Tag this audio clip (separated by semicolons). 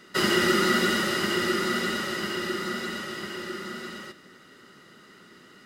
air; distorsion; paulstretch; shock